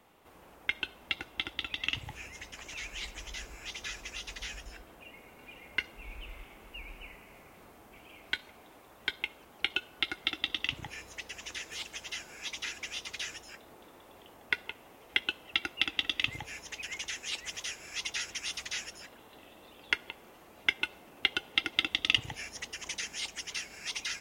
Metso, soidin, kevät / A capercaillie having a display in the spring, making sounds, flapping wings, some birds faintly in the bg
Metso soitimella, tyypillisiä soidinääniä, siipien lyöntiä. Taustalla vaimeasti rastas ja tuulen huminaa.
Paikka/Place: Suomi / Finland / Enontekiö
Aika/Date: 11.04.1994
Soidin, Tehosteet, Lintu, Field-Recording, Nature, Capercaillie, Finland, Bird, Yleisradio, Capercailzie, Spring, Metso, Display, Yle, Linnut, Finnish-Broadcasting-Company, Soundfx, Suomi, Luonto, Birds